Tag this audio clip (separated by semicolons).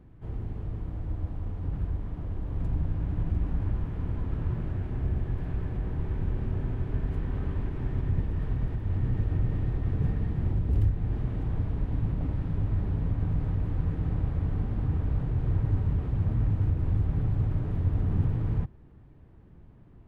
car; driving; field-recording; interior; Nissan; road; Rogue